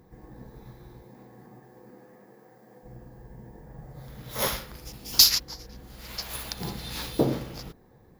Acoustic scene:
elevator